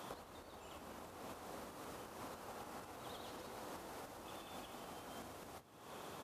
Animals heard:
Black-capped Chickadee, Red-eyed Vireo